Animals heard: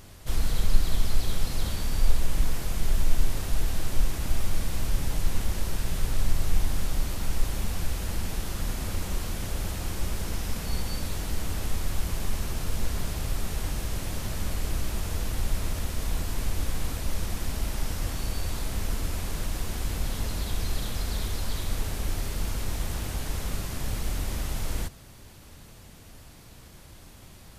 Black-throated Green Warbler, Ovenbird